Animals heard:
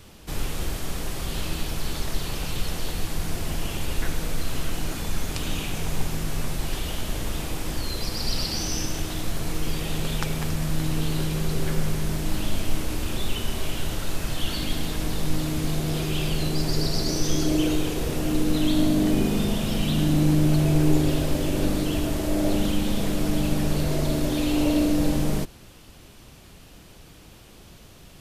Black-and-white Warbler, Black-throated Blue Warbler, Ovenbird, Red-eyed Vireo